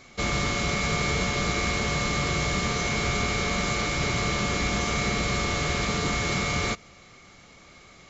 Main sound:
pump